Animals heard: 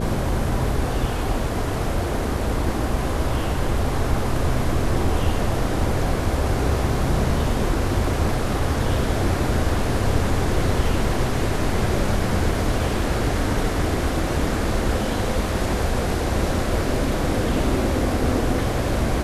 Red-eyed Vireo